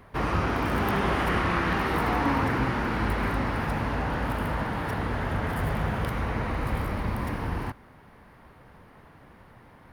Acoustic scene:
street